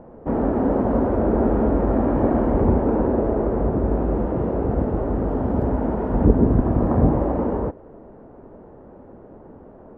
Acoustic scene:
street